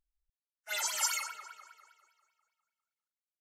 explosion beep kick game gamesound click levelUp adventure bleep sfx application startup clicks